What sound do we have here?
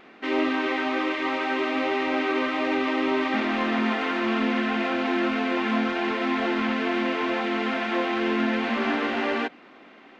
A simple electronic pad loop in g-minor